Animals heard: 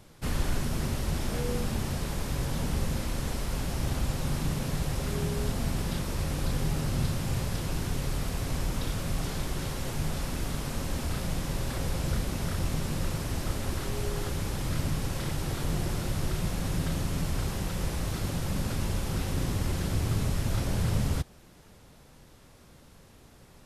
White-tipped Dove